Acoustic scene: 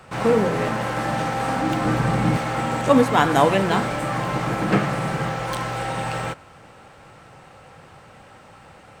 cafe